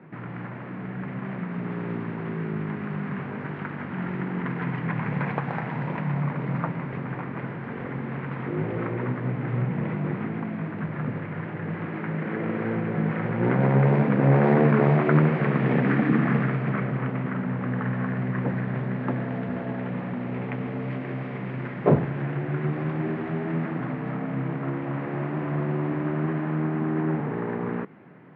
Parkeringen Willys
A recording outside the local food store at the parking lot. Recorded in stereo